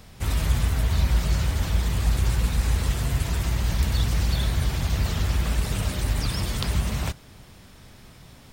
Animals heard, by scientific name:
Omocestus viridulus